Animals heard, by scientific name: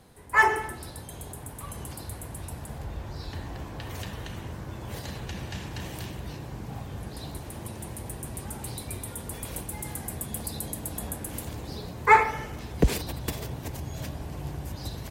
Microcentrum rhombifolium